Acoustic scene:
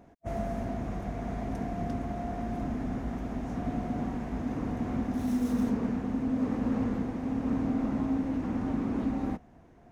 subway